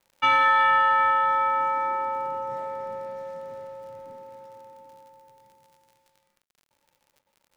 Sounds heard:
church bell, percussion, musical instrument, music, bell